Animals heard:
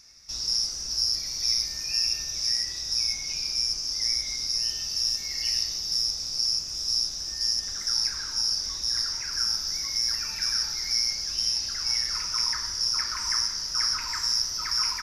Hauxwell's Thrush, Thrush-like Wren, unidentified bird